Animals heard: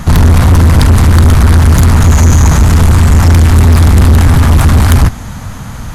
Blue-winged Warbler